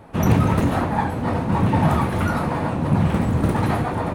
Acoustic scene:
bus